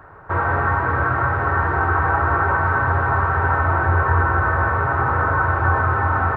bnrl lmnln rain out FB Lgc
I used only the EVOC filterbank (vocoder) from Logic Pro to filter the sound file in a study of noise-filtering.